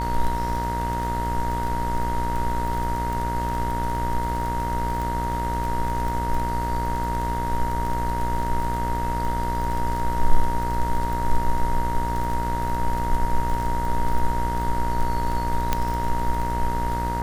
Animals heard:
Black-throated Green Warbler